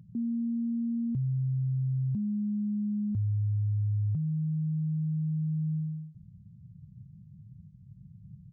MAIORE Cédric 2015 2016 closeEncounters
Five synthetic sounds of 2 octaves with a different balance (except for the last one). Fading out for the last note wich is more longer and one octave under.
Typologie : N’’
Masse : Groupe de sons, groupe tonique (5 accords)
Timbre harmonique : Terne, constant
Grain : Parfaitement lisse
Allure : Régulière, continue
Dynamique : Abrupte
Profil mélodique : Scalaire, notes découpées